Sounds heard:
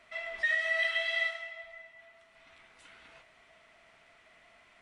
train, rail transport, vehicle